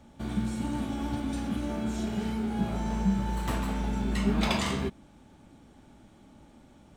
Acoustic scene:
crowded indoor